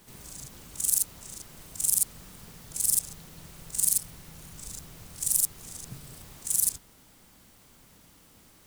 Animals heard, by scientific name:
Euchorthippus declivus